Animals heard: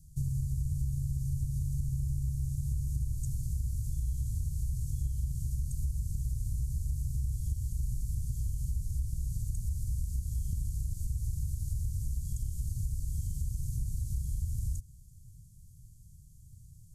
Blue Jay